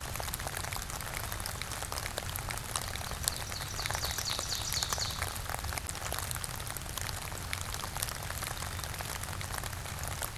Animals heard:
Ovenbird